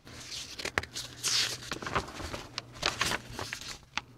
page peel 01
changing sheets
zmiana arkuszy
przekładanie kartek